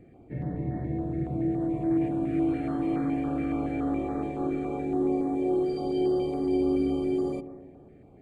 A short atmospheric piece I did for a friend's slow-motion video. However, he didn't use it, so I thought I'd let you. Made with Camel Audio's free Alchemy Player VST.